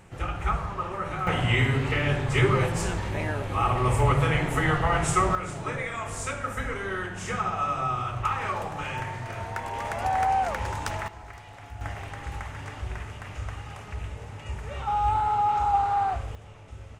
A home team player comes up to bat. He is announced, and a fan yells out his name. He connects with a pitch but hits it foul.